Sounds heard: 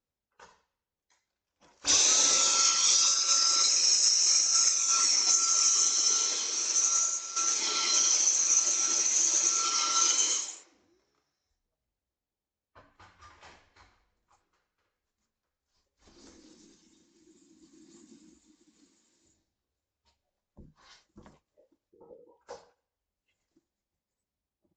light switch, running water, vacuum cleaner